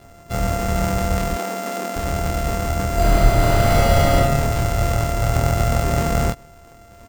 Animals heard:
Red-winged Blackbird